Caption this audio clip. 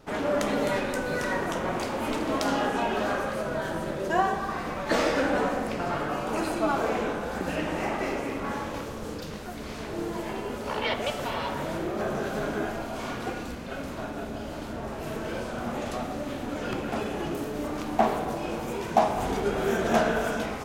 crowd medium large room small airport Nunavik echo1
crowd int medium large room small airport Nunavik echo1
Nunavik, large, crowd, airport, small, medium, int